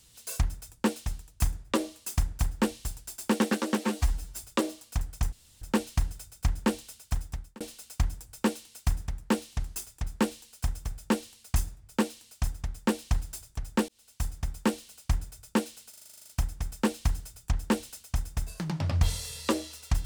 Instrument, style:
drum kit, rock